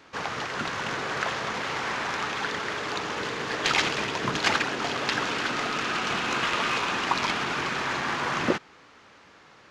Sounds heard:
waves and surf, ocean, water